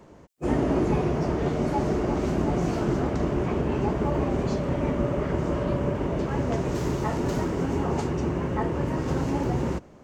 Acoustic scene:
subway